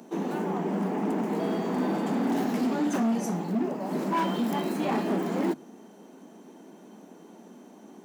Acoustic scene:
bus